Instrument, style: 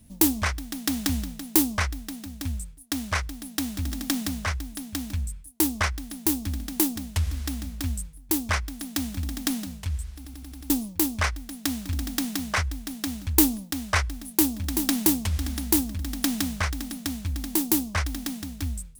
drum kit, latin